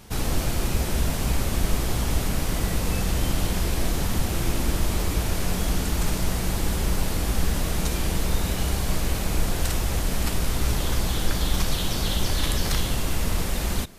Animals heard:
Hermit Thrush, Ovenbird